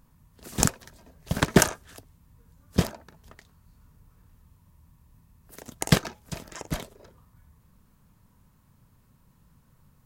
Picking up stacks of DVDs and individual DVDs